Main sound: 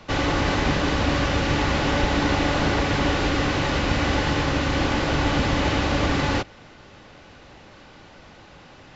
fan